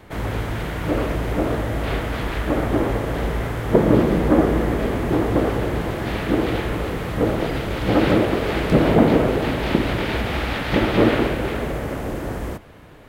Distant Fireworks
New-Years Fireworks in the distance as heard from a place. Almost isolated safe for a car that drove by twice and one of my rabbits squeaking a few times. Individual bits might even pass for war-time atmosphere.
fire-works, fireworks, adpp, distant, fire-crackers, rockets, car, explosion